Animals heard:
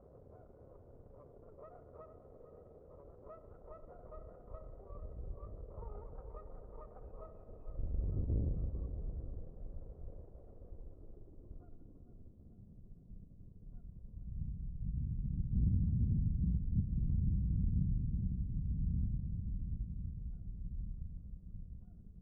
Canada Goose, Red-bellied Woodpecker, Tufted Titmouse